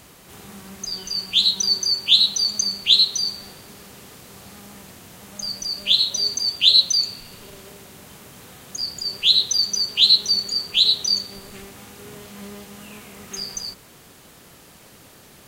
Take of ambiance in Mediterranean scrub, with insects buzzing, different birds singing, and noise of wind on vegetation. Recorded near Arroyo de Rivetehilos (Donana National Park, S Spain) using Audiotechnica BP4025 > Shure FP24 preamp > Tascam DR-60D MkII recorder
forest, insects, nature, donana, field-recording, south-spain, spring, ambiance, birds